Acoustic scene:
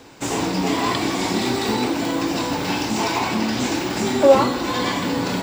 cafe